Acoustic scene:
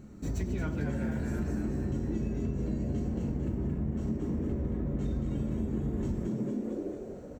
car